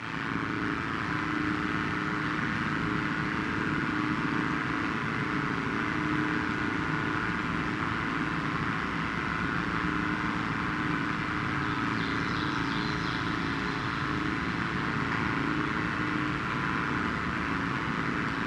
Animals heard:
Ovenbird